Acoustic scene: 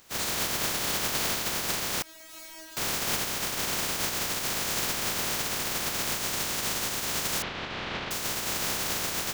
subway